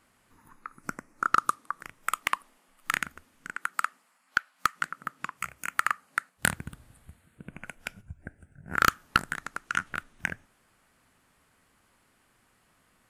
This sound was created by scraping against eachother the two hollow halfs of a plastic children surprise egg. Sound quality could be better. Recorded with the Samson C01U USB microphone and some noise reduction in Adobe Audition.